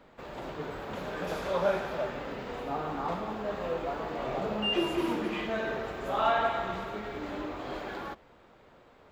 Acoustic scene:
subway station